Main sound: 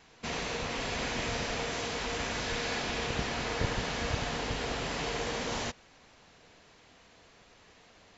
fan